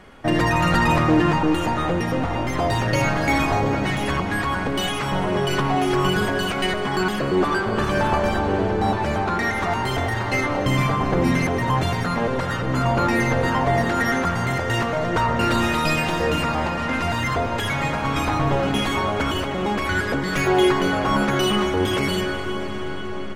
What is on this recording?
melody synth
I thought I'd contribute to this great site with this little melody I made by accident and have no use for.Reminds me of some old games due to the synth sound though the reverb gives it a more abstract/atmospheric feel.Hope you enjoy it!